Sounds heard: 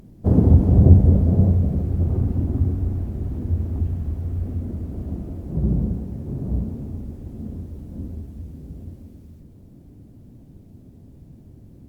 thunder, thunderstorm